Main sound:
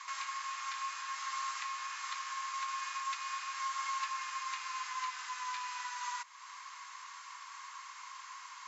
slide rail